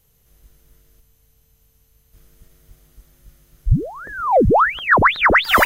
tiedonymppaaja - knowledge forcer
scifi sound used as some kind of knowledge transfer into brain. Canbe used as some kind of computer system or other scifi thing.
scifi, space